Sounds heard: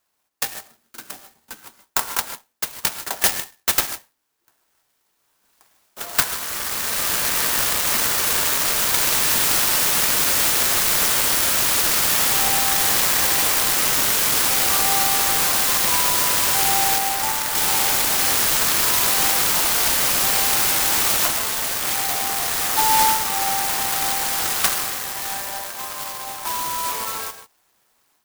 cutlery dishes, phone ringing, running water, vacuum cleaner